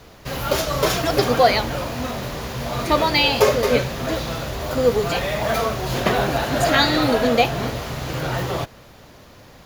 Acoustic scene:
restaurant